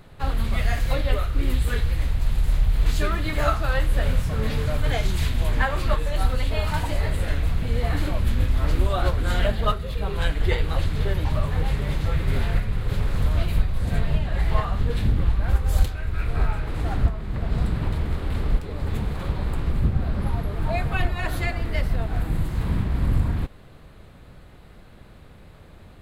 Elephant & Castle - Walking through underpass 2
ambiance, ambience, ambient, atmosphere, background-sound, city, field-recording, general-noise, london, soundscape